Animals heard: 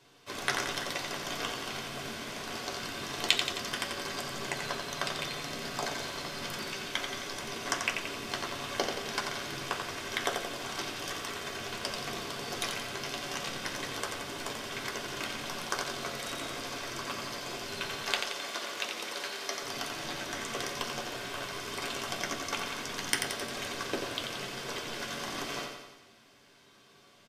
Black-throated Green Warbler, Winter Wren